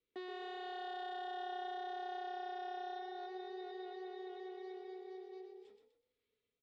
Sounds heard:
wind instrument and woodwind instrument, musical instrument, music